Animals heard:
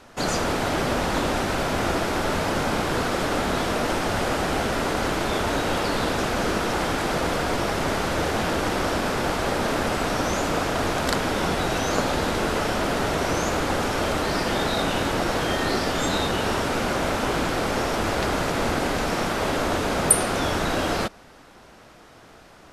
Buff-throated Saltator, Rufous-breasted Wren, Rufous-capped Warbler, White-eared Ground-Sparrow